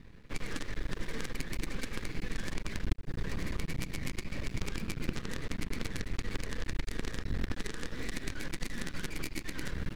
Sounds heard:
bird, frog, wild animals, animal